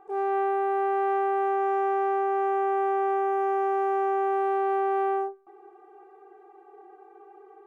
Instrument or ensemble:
trombone